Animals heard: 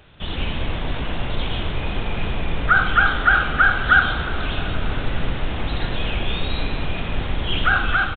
American Crow, Eastern Wood pewee, Red-eyed Vireo